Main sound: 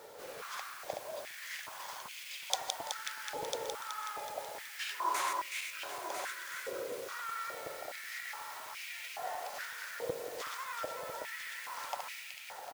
mosquito